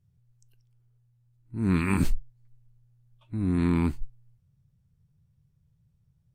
Me trying to pass myself off as a disapproving academic authority figure